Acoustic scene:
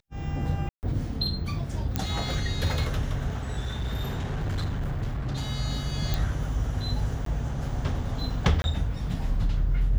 bus